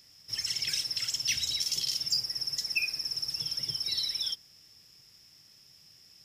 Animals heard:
Red-backed Scrub-Robin, White-browed Sparrow-Weaver